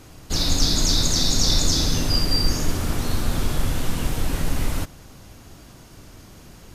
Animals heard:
Black-throated Green Warbler, Eastern Wood pewee, Ovenbird